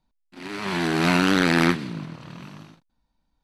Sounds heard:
motorcycle, motor vehicle (road), vehicle